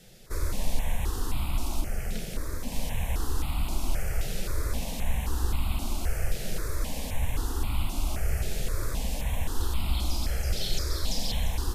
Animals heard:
Ovenbird